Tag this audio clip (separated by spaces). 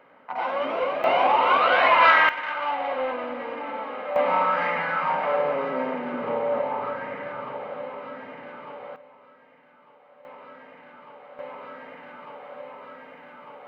Ambient Drone Fx Guitar